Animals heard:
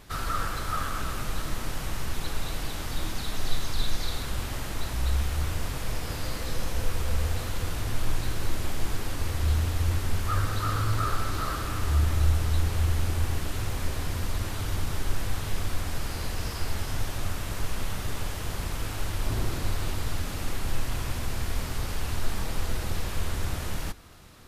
American Crow, Black-throated Blue Warbler, Ovenbird, Pine Warbler